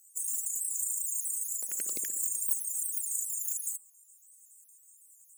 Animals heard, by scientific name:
Pholidoptera griseoaptera